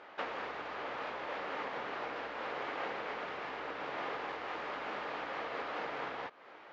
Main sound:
fan